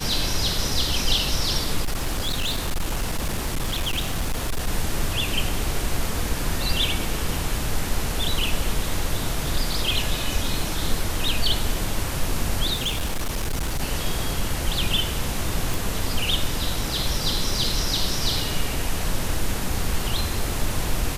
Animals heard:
Ovenbird, Red-eyed Vireo, Wood Thrush